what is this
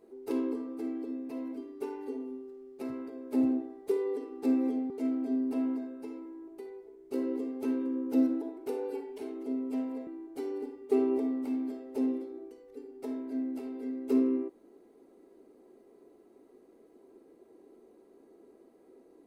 Amateur Ukulele Music Loop
I once played an uke
It sounded okay
I just had to look
At the chords on a page.
This is a calm background melody performed on a ukulele, cut to a seamless loop.
background-music, cheerful, cute, easy, gapless, happy, instrument, listening, loop, music, seamless, simple, small, tiny, uke, ukulele